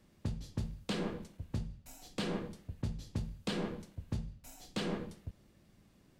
hip hop 5
beat rework with fl studio sequencer and slicex vst + a additional snare. 93 bpm.
Adobe audition for reverb
beat for sampler mpc,sp,...
downtempo, loops